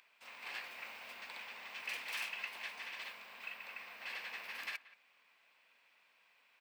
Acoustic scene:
bus